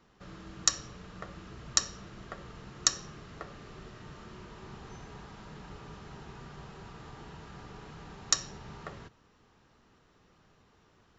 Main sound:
valve